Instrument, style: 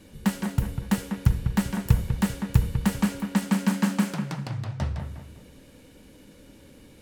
drum kit, rock